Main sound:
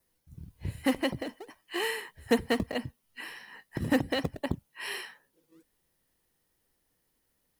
laughter